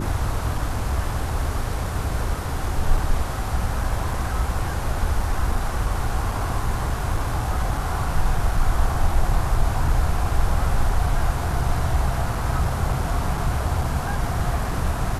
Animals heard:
Canada Goose